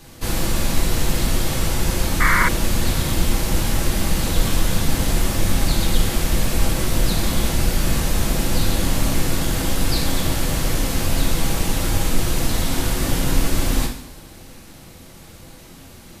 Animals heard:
American Goldfinch